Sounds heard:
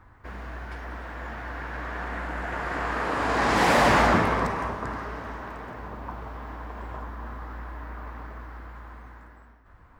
car passing by, car, motor vehicle (road), vehicle